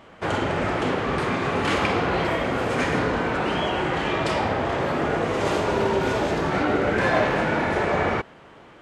Amusement arcade-01
Recorded this on my ipod touch 3G with Blue Mikey microphone using a FiRe app. I recorded it on Brighton Pier in the amusement arcade.
It's always interesting to find out.
Amusement, arcade, machines, slot